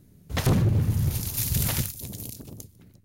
A "Thunder King" near a well, laying upside down. Tons of water coming up when explodes.
(No illegal fireworks have been used or modified)